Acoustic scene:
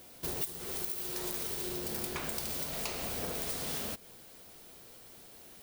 elevator